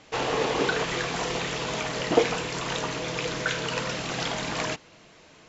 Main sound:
pump